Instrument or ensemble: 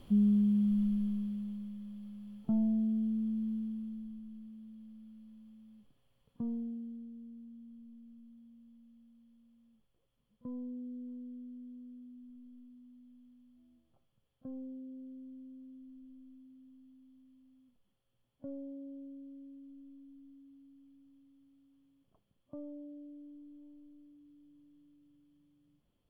electric guitar